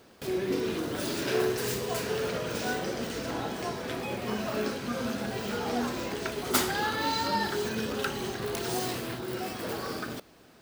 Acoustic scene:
crowded indoor